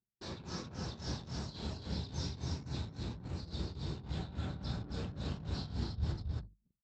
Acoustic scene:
residential area